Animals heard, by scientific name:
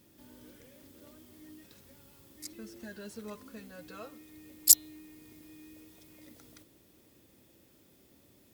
Eupholidoptera garganica